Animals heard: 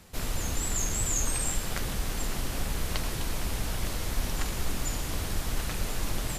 Black-and-white Warbler, Brown Creeper